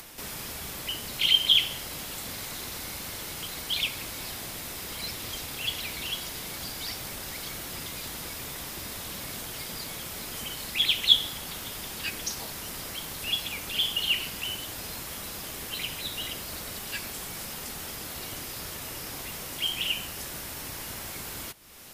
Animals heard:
Common Bulbul